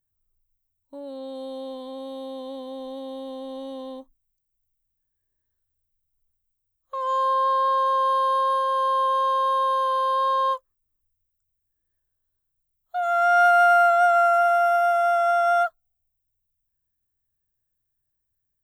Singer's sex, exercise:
female, long tones